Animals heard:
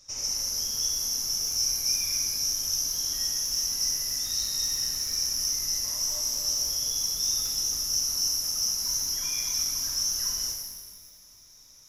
Black-faced Antthrush, Piratic Flycatcher, Spot-winged Antshrike, Thrush-like Wren